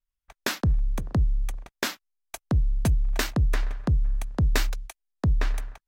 88bpm fx A+B pattern (Maneki Neko)
engineering, beat, PO-12, drums, teenage, operator, drum-loop, pocket, machine, neko, maneki, mxr, cheap, 88bpm, Monday, distortion, loop, percussion-loop, rhythm, drum